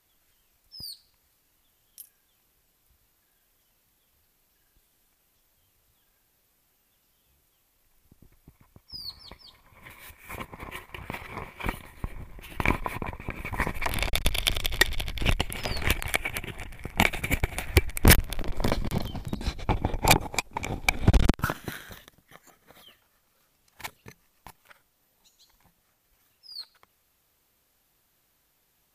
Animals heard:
Mocking Cliff-Chat